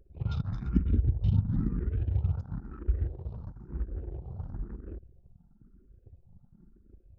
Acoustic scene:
residential area